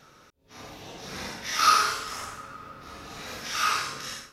MOTTE Adrien 2017 2018 NoiseDisturbingMachine
This is a recording from a coffee machine that has been inverted and I added it a reverb (default settings from the Gverb tool of Audacity). I did a fade out too.
Typologie de Schaeffer :
C'est un enregistrement combinant des impulsions complexes (X') et du continu complexe (x).
Masse : groupe nodal
Timbre Harmonique : éclatant
Grain : rugueux
Dynamique : violente
Profil mélodique : variations glissantes
Profil de masse : calibre
abstract, disturbing, industrial, machine, noise, sci-fi, strange, weird